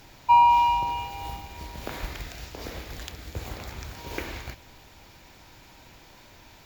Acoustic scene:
elevator